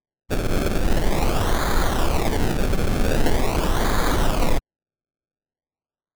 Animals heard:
Hawaii Amakihi